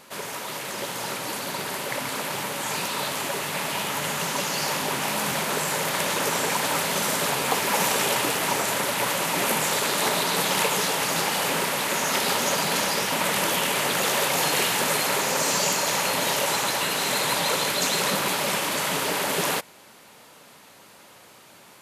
heavy stream with birds
stream, forest, park, birds, water, nature